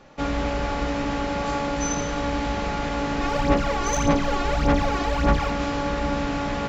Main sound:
fan